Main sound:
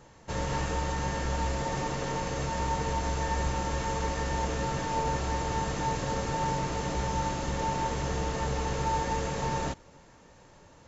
fan